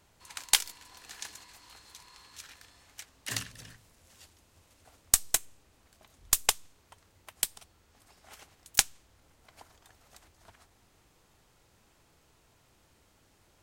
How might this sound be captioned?
Snapping small twigs gathering wood
sticks, cracking, wooden, crunch, wood, branches, crack